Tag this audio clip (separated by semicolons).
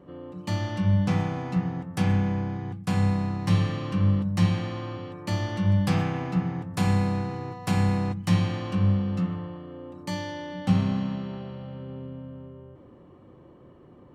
acoustic; music; loop; podcast; background; piano; instrumental; pattern; stereo; jingle; trailer; guitar; sound; nylon-guitar; send; radio; movie; broadcast; interlude; instrument; melody; clean; radioplay; intro; mix; strings; chord; sample